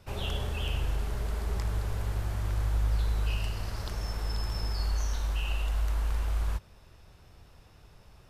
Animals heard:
Black-throated Blue Warbler, Black-throated Green Warbler, Scarlet Tanager